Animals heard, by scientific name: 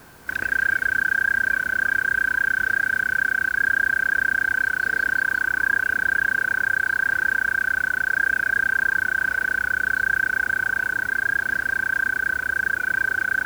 Gryllotalpa gryllotalpa